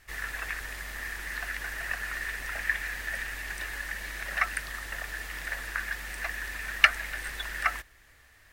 Hydrophone Newport Wetlands Pontoon Movement 02
This is a collection of sounds gathered from the Newport Wetlands Nature Reserve in Newport, UK.
I had the chance to borrow a hydrophone microphone from a very generous and helpful friend of mine.
There is quite a bit of high frequency hissing where I had to boost the gain to get a decent signal, but on a few (I thought I had broken the microphone) you can also hear the power line hum. It was a surprise to hear!
hydrophone, lake, squeaks, underwater